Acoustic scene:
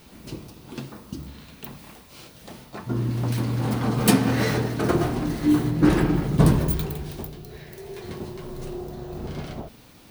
elevator